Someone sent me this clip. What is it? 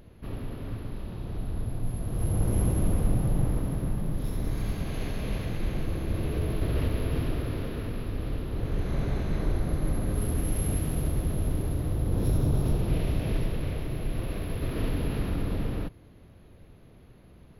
Ghosts in the Wind
Made with background in mind for horror oriented media.
Ambient, Atmosphere, Background, Cinematic, Dark, Drone, Film, Ghosts, Horror, Movie, Wind